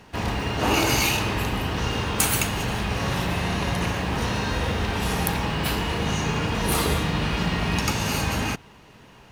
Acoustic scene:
restaurant